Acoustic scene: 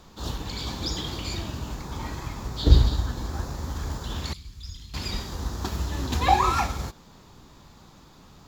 park